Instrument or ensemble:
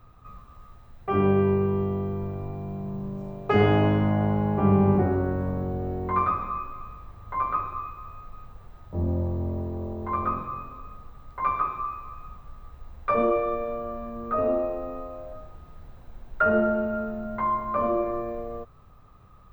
solo piano